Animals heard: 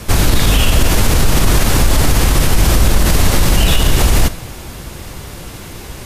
Red-eyed Vireo